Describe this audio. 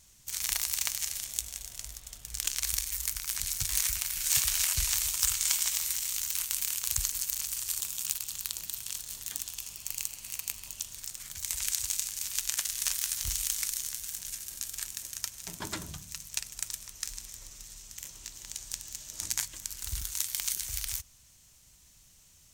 Sausage in oily frying pan sizzling
Recorded some good ol' sausages sizzling in some oil
cook, cooking, food, fry, frying, frying-pan, kitchen, oil, pan, sausage, sizzle, sizzling, stove